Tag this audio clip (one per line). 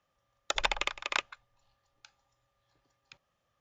device-fail
metaphor
recorded
vista
windows
xp